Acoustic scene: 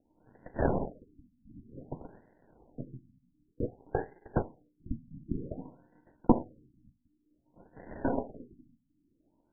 kitchen